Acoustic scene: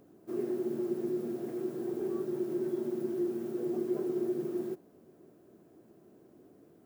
subway